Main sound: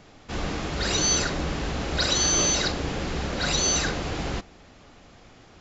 slide rail